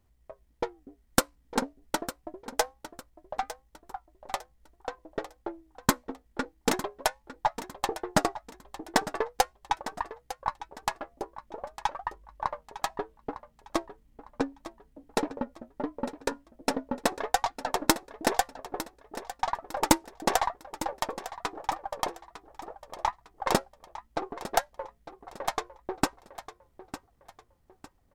A tin aluminiumcover on a container makes noise when being pushed by air in a sealed container
noise, sealed-container, aluminium